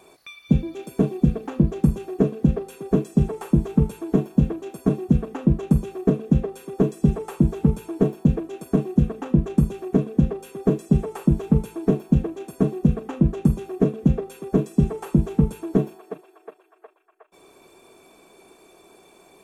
A little Shoetbeat